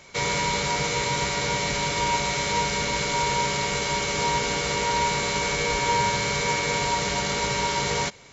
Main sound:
pump